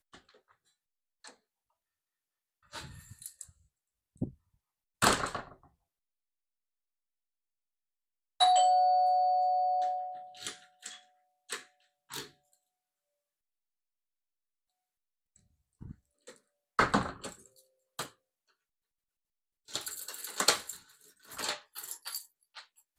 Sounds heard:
bell ringing, door open close, keychain